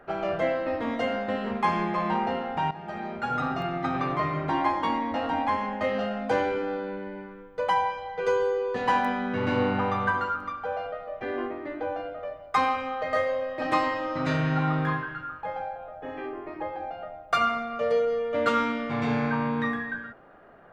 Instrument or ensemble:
solo piano